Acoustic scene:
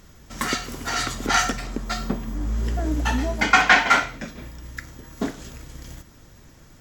restaurant